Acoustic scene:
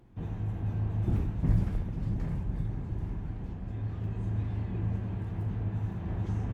bus